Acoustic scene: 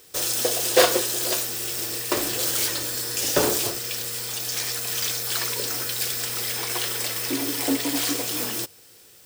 kitchen